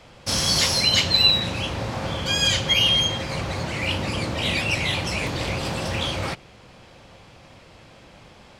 Recorded at the Dallas Zoo inside the Bird Landing aviary. Birds include Hawk-headed Parrot, Scissor-billed Starling, Cockatiel, Blue-bellied Roller and Guira Cuckoo. There is some close-up noise from construction, but it is mostly at the beginning of the recording.